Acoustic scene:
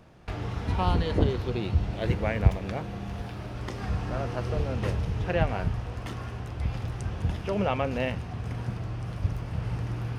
residential area